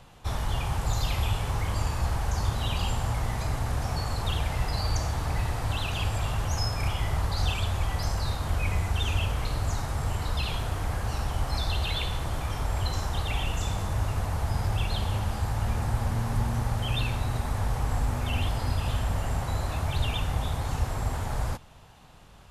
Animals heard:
Gray Catbird, Red-eyed Vireo